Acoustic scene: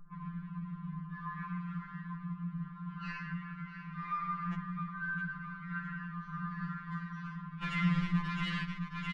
elevator